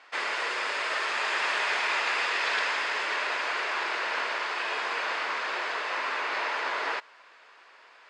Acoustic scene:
street